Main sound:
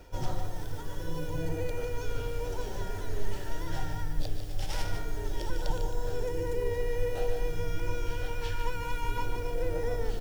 mosquito